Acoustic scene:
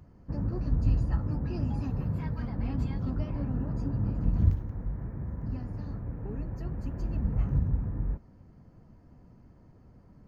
car